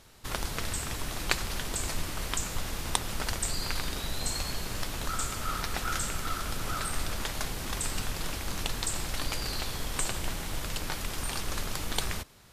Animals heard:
American Crow, Eastern Wood pewee